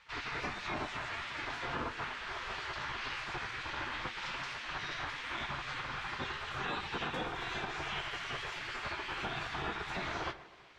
airport lounge waiting area busy Havana, Cuba 2008